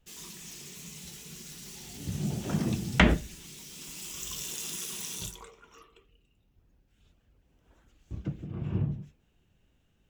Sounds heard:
running water, wardrobe drawer open close